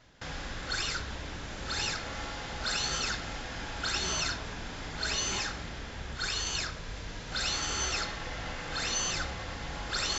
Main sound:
slide rail